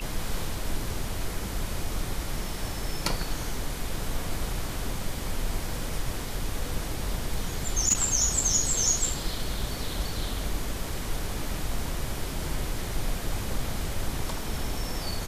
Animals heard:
Black-and-white Warbler, Black-throated Green Warbler, Ovenbird